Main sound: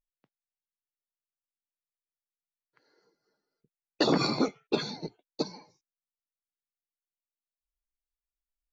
cough